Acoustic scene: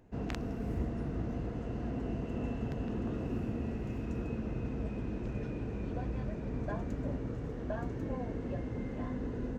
subway